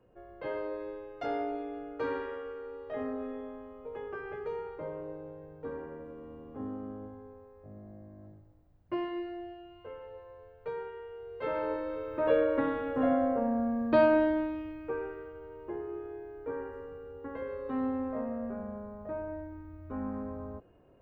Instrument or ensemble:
solo piano